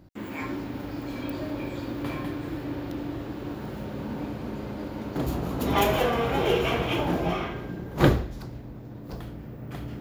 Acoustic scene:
subway